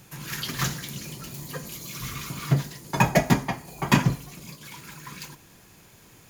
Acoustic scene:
kitchen